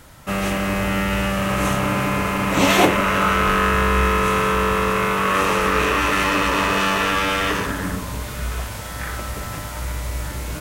Raw audio file (as recorded on set) of a vibrator (sex toy) buzzing and vibrating. Long, deep buzz.